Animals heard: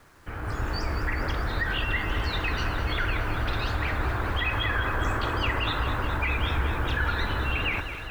Eastern Towhee, Gray Catbird